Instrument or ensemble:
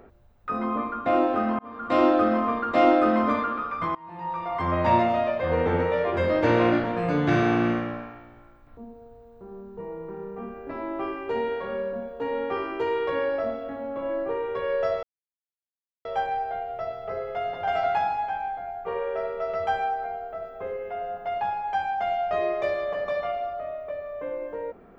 solo piano